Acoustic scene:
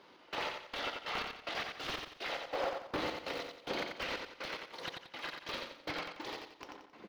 kitchen